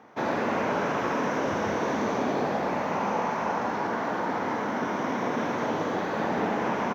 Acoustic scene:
street